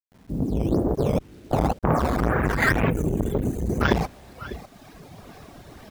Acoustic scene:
residential area